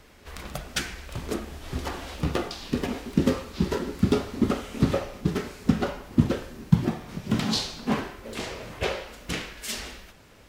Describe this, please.
footsteps wooden stairs barefoot
walking on wooden stairs barefoot
barefoot, downstairs, footsteps, stairs, upstairs, walking